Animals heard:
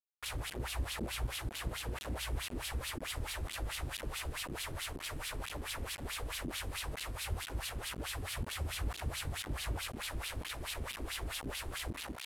Hawaii Amakihi, House Finch